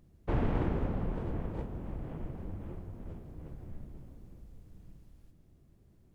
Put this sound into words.
A totally synthetic explosion sound that could be the firing of a large gun instead of a bomb exploding. The end result has more of an effect like what you might expect from a tank firing its big gun. Created in Cool Edit Pro.
blast, synthetic